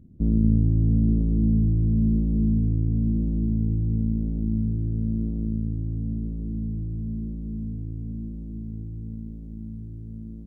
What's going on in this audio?
low rumble
sounds kinda like War of the worlds machine horns
rumble, low, chord, bass